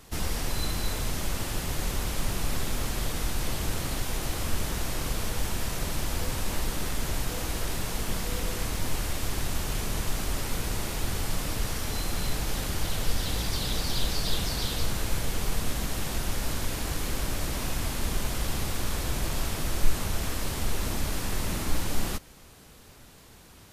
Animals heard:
Black-throated Green Warbler, Ovenbird